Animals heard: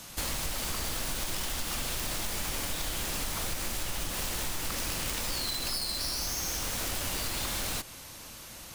Black-throated Blue Warbler